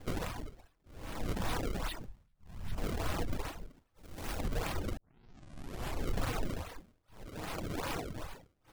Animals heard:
Dusky Flycatcher, MacGillivray's Warbler, Wilson's Warbler